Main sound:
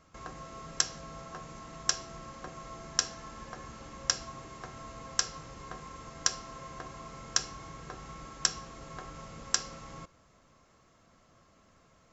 valve